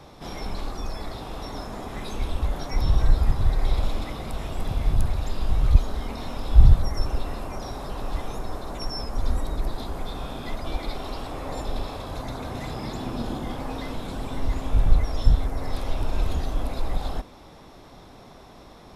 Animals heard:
Red-winged Blackbird